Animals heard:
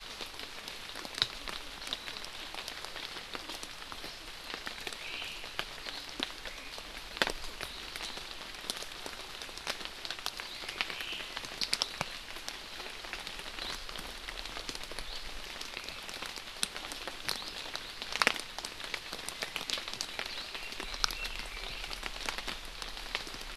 Omao, Red-billed Leiothrix